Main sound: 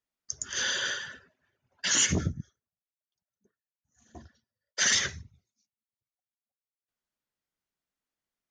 sneeze